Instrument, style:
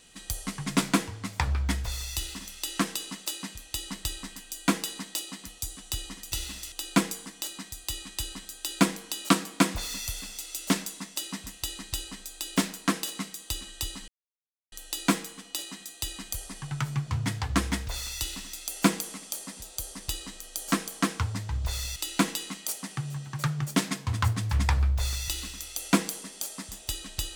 drum kit, afrocuban